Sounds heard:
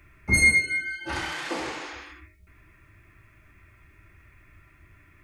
squeak